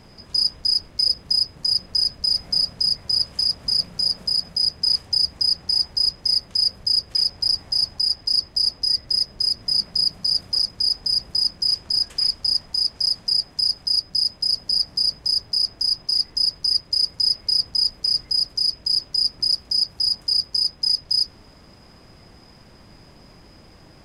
20090814.bolonia.cricket.close
Cricket singing very close. Recorded at Bolonia beach, near Tarifa (Cadiz, S pain). Shure WL183 pair (with windscreens) into Fel preamp, and Edirol R09 recorder. Unedited.
ambiance, bolonia, cricket, field-recording, insect, nature, night, south-spain, summer, tarifa